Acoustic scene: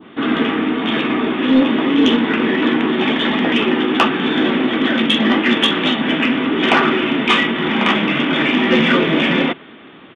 park